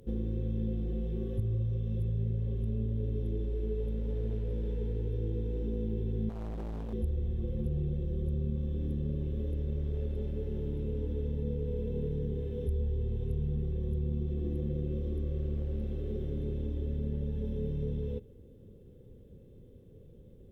Dark Cave Background 2
A second dark ambient background sfx sound creating a mysterious feeling for your game. Perfect for cave, dungeon, horror, creepy, etc.
Looping seamless.